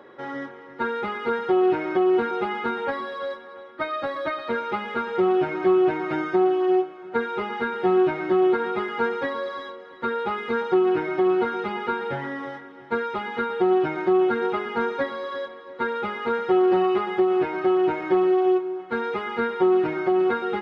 This is a techno-esc sample I created using FL Studio 12.